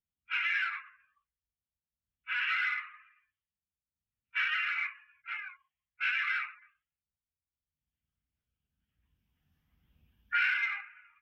Fox Screams
The sound of a wild fox screaming in our neighborhood in the middle of the night. This could be used as a pained yell of some sort. This sound is a part of the Screaming/Vocal Horror pack.